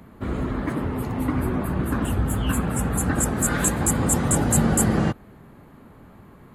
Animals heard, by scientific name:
Yoyetta celis